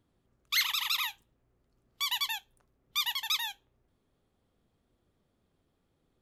Dog squeak toy
A squeaker toy that my dog enjoys a great deal. Captured with yeti mic.
ball, dog, squeak, squeaker, squeeze, toy